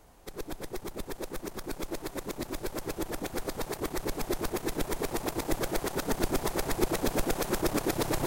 Hellicopter Pass
Sound Design Project I did for school. All done with synths and automation.
Aircraft, Design, Engine, Flyby, Helicopter, Sound, Vietnam